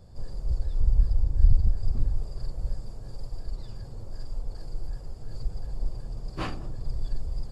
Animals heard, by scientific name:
Neocurtilla hexadactyla